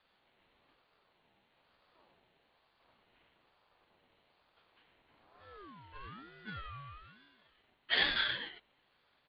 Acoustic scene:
elevator